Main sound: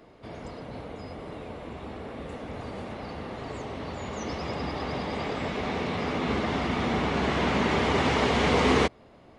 train